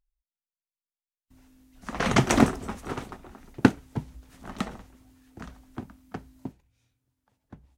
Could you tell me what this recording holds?
FX The Gilligan Stumble
My Swiss Army knife of sounds: I recorded myself falling over a plastic stool for an episode of our comedy podcast, Mission: Rejected. It was supposed to be a one-time sound, where a clumsy analyst named Stuart Gilligan trips while getting out of his chair.
I've used this sound two dozen times since, for fights, trips, tearing pictures off walls, throwing people out of windows, and plenty of others. I can't explain why this sound amuses me so much, but I hope others can find use and amusement in it as well.